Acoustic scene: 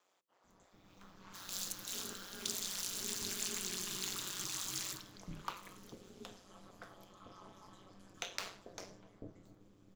restroom